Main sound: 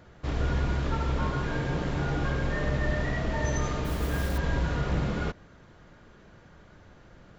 fan